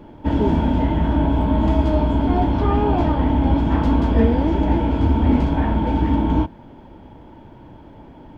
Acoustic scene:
subway